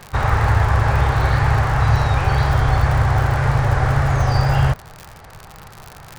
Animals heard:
Gray Catbird